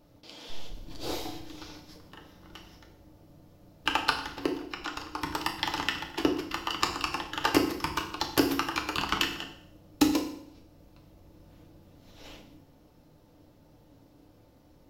Recorded with my phone (op5t). Used the sound for my own video uploading in case it can be to use for someone out there. Typing speed around 70-80 wpm if I had to guess.
Keyboard is a Corsair K70 (2016 edition).